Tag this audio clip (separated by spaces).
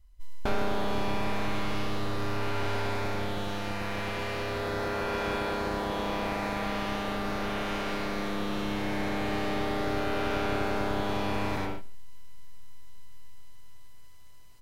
glitch circuit-bent noise